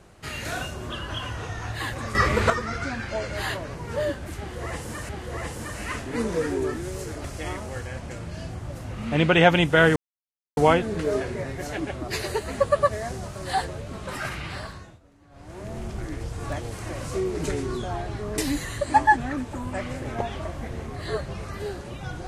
Walking through the Miami Metro Zoo with Olympus DS-40 and Sony ECMDS70P. Two giant turtles making sweet love.